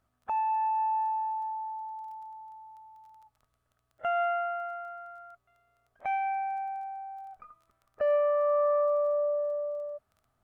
Electric Guitar Single Notes Direct into Avalon M5
Telecaster recorded directly through an Avalon M5 into an Apogee Duet
preamp, studio, duet, electric-guitar, avalon, m5